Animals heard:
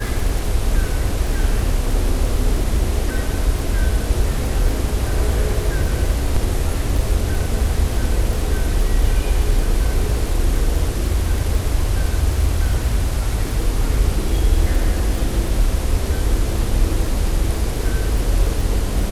American Crow